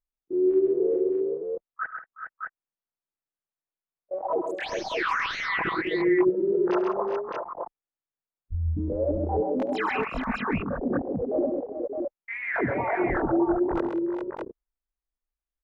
Robot R2D2 Droid
A very own R2D2 droid from the classic Star Wars.